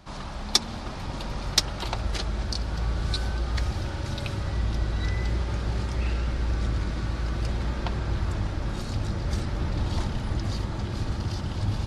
After all that hatred and minority killing, it was time for an evil american cheeseburger and a drive by the last few protesters recorded on Olympus DS-40 without editing or processing. See if you can catch the punchline...
field-recording, protest